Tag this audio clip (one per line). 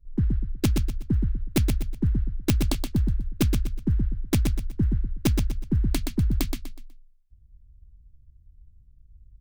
130-bpm
beat
dance
drum
drum-loop
groovy
loop
percussion-loop
rhythm